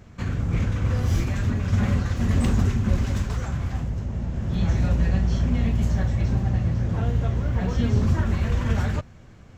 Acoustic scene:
bus